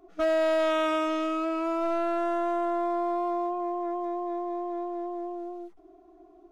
Tenor Sax f3
The format is ready to use in sampletank but obviously can be imported to other samplers. The collection includes multiple articulations for a realistic performance.
sampled-instruments, sax, vst, woodwind, tenor-sax, jazz, saxophone